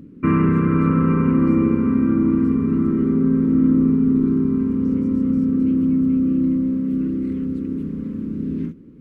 Fading piano chord without initial attack, high chord, some noise in background
drone, high